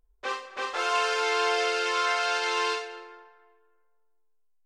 Success Fanfare Trumpets
A simple success/triumph/resolution fanfare made using the brass sound on Musescore. Enjoy!
bonus, brass, game, happy, resolution, success, trumpets, victory